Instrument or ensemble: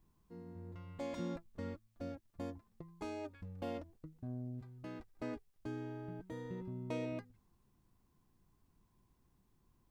acoustic guitar